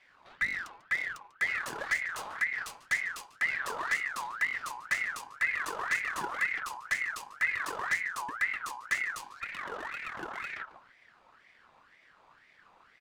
A beat that contains vocal-like formants.